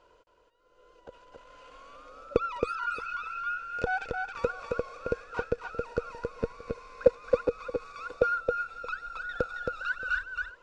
voice whine scream
scary air and whining noises made with the back of the throat
scary, MTC500-M002-s13, scream, whine, strange